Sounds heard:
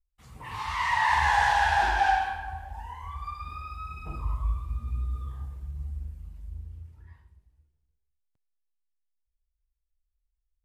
car, motor vehicle (road), vehicle